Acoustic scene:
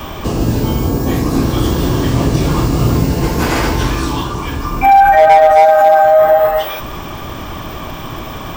elevator